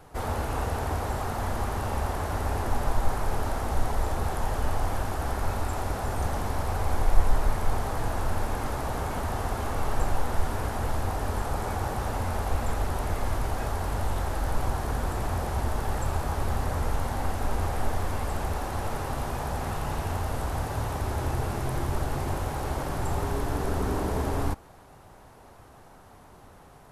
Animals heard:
Tufted Titmouse